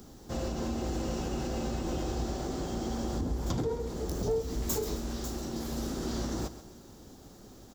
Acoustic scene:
subway